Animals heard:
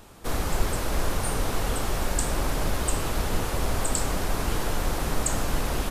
Eastern Chipmunk